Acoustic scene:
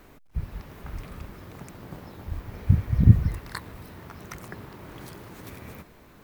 park